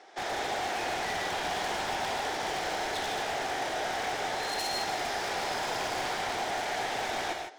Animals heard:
Hermit Thrush, Orange-crowned Warbler